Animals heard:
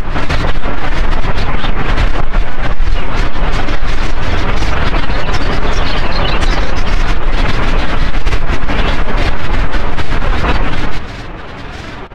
Ovenbird, Red-eyed Vireo